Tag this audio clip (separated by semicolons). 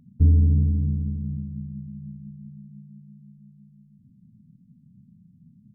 velocity; 1-shot; tom; drum